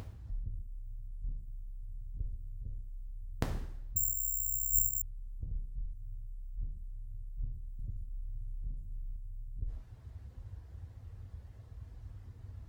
Deep Bass (Increase volume)
Simple sub bass.
Thanks!